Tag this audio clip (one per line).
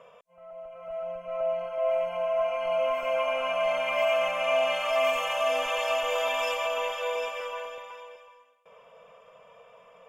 computer
computers
ditty
ident
intro
logo
log-on
music
operating
start-up
startup
system